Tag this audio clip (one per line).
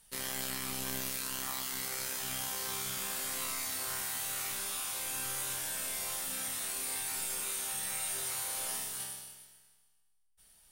comb
grain